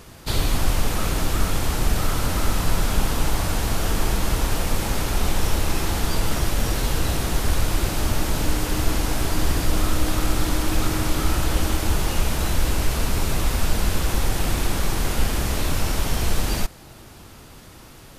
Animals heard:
American Crow, Ovenbird